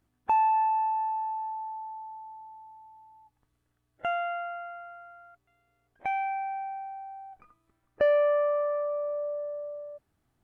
Electric Guitar Single Notes Direct into Avalon M5
Telecaster recorded directly through an Avalon M5 into an Apogee Duet
preamp, studio, duet, electric-guitar, avalon, m5